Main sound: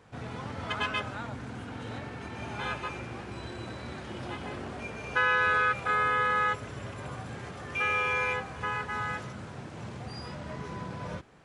horn honk